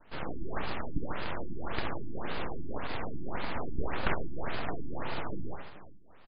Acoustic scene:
kitchen